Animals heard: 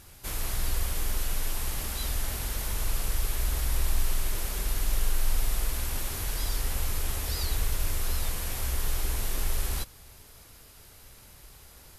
Hawaii Amakihi